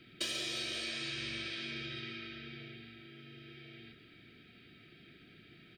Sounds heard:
crash cymbal, cymbal, percussion, musical instrument, music